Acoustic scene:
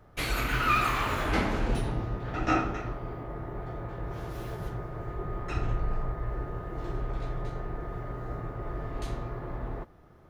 elevator